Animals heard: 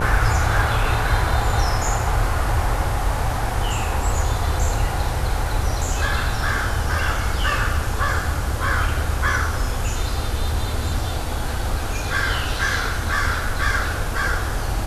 American Crow, Black-capped Chickadee, Gray Catbird, Northern Cardinal, Veery